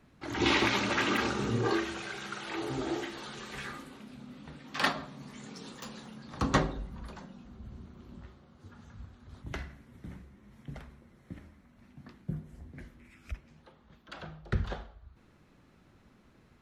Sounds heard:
door open close, footsteps, light switch, toilet flushing